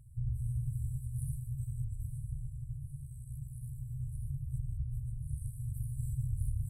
a sample i made in Cubase. a man saying get me out heavily reverberated. w/ added feedback that i pitch shifted and reverberated. and lots of whispering voices in different pitches.